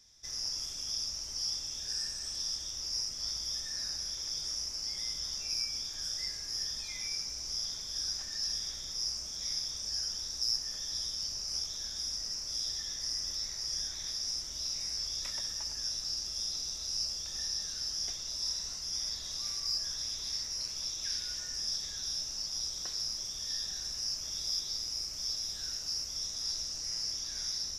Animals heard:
Black-faced Antthrush, Black-spotted Bare-eye, Dusky-throated Antshrike, Gray Antbird, Hauxwell's Thrush, Piratic Flycatcher, Screaming Piha